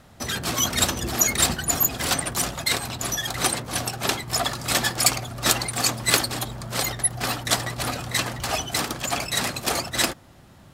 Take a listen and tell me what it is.
Plastic Forks Rub
Plastic wear rubbing together